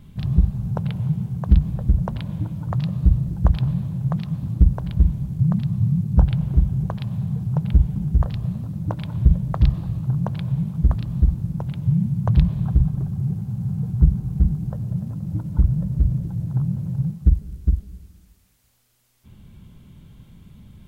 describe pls
Walking a Heartbeat Underwater
A door squeaks and slams shut. Footsteps and a heartbeat are heard walking down a hall in a structure that seems to be underwater. Listen for yourself and let your imagination come to your own conclusion.
Recorded with a Yamaha keyboard using Audacity and a little creativity.
No acknowledgement necessary but most appreciated.
Thank you & have fun!
bubbles, door-slam, medical, slam, submarine, under-water, underwater